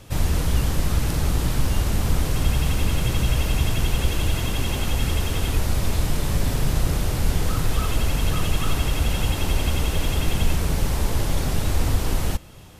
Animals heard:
American Crow, Red-breasted Nuthatch